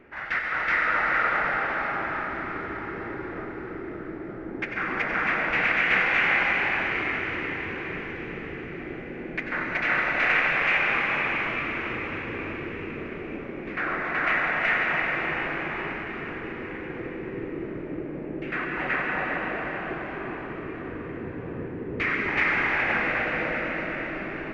These amazing space FX thunderclap sounds were created in Ableton Live, using a signal chain involving a feedback loop.
The original sound was me clapping my hands or snapping my fingers.
The was captured by a cheap webmic, passed through a noise gate and fed into Destructonoid (a VST audio triggered synth by RunBeerRun), then the signal goes through ComputerProg (a sequenced gate VST by RunBeerRun) a flanger and a delay echo then to the sound output.
A feedback loop picks the signal up after the delay mentioned above, adds a second 100% wet delay at 4/120, feeds into DtBlkFX (set to some pitch shifting effect), then there is a gain boost and the signal is fed back to the audio input of Destructonoid.
Wonza !
RunBeerRun, signal-chain, Ableton-Live, feedback, feedbacking-loop, computerprog, feedback-loop, cheap-webmic, DtBlkFx